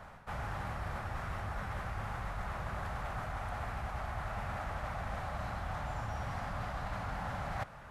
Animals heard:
Song Sparrow